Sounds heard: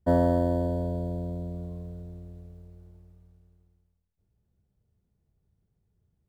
acoustic guitar, guitar, plucked string instrument, musical instrument, music